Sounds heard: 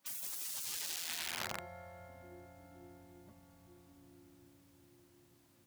acoustic guitar, strum, guitar, plucked string instrument, musical instrument, music